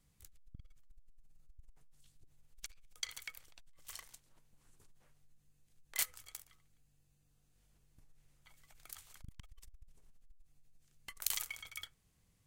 wooden sticks or firewood
wood sticks being dropped
being, dropped, firewood, sticks, wooden